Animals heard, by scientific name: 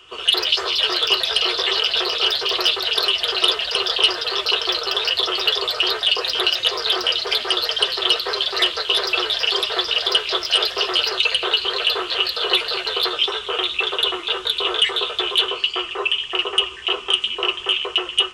Boana faber, Dendropsophus minutus, Sphaenorhynchus surdus